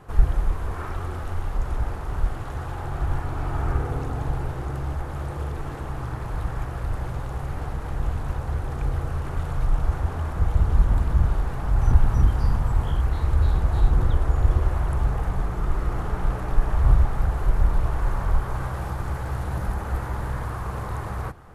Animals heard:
Song Sparrow